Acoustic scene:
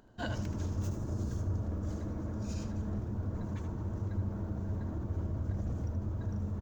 car